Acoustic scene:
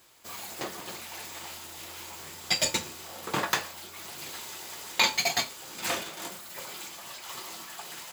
kitchen